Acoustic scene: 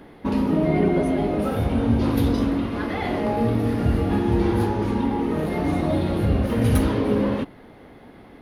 crowded indoor